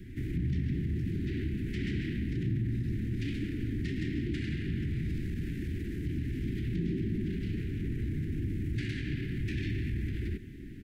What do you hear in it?
under Leningradskiy bridge2
The roar of a bridge, when the cars drive over the bridge. Left river-side.
Recorded 2012-09-29 04:15 pm.